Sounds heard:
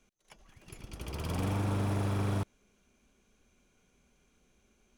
engine starting, engine